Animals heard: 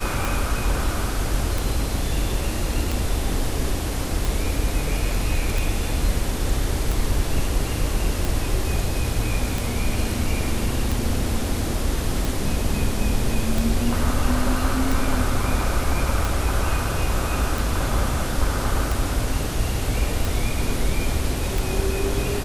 Yellow-bellied Sapsucker